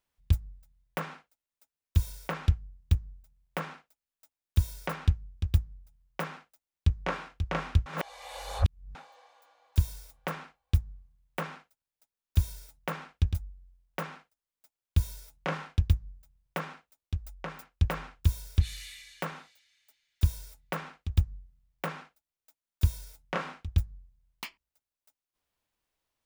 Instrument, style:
drum kit, hiphop